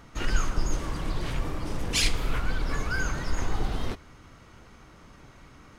Un audio de diverses aus passeriformes i psitaciformes: com gafarrons, pardals i cotorretes de pit gris. Al parc del Fondo d'en Peixo a EL Prat de Llobregat, Barcelona.